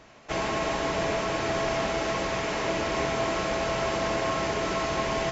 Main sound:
fan